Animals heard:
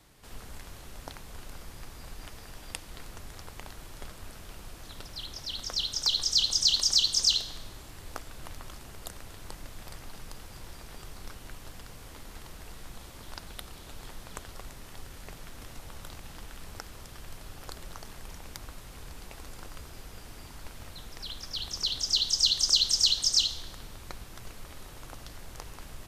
Ovenbird, Yellow-rumped Warbler